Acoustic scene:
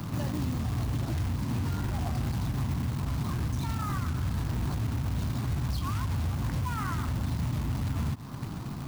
park